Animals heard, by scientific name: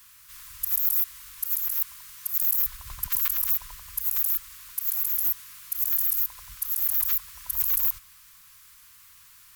Ephippigerida areolaria